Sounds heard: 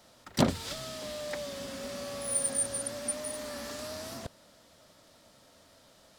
squeak